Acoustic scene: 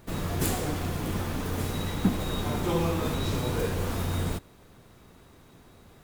subway station